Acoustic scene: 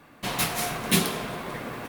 elevator